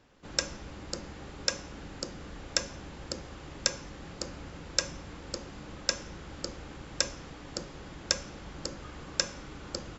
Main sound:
valve